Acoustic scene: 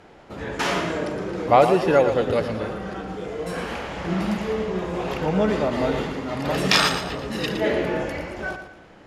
restaurant